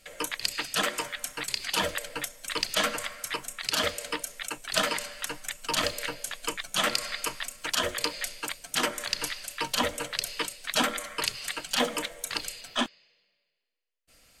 Clocks Ticking
clock, grandfather-clock, tic, ticking, tick-tock